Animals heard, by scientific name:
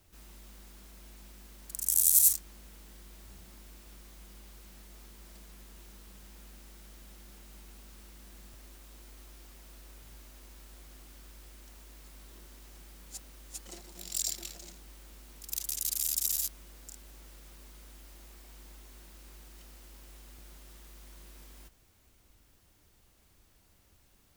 Chorthippus dorsatus